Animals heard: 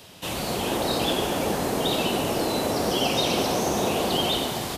Black-throated Blue Warbler, Red-eyed Vireo